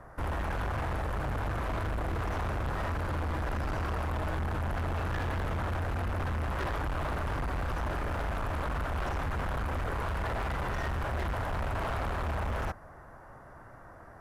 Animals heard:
Eastern Kingbird, Red-winged Blackbird, Wood Thrush